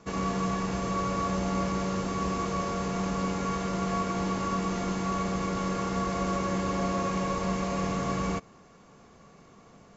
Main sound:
pump